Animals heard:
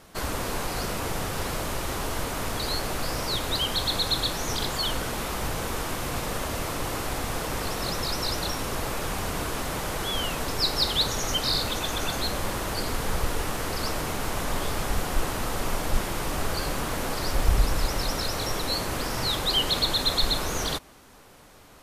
Dusky Flycatcher, Fox Sparrow, MacGillivray's Warbler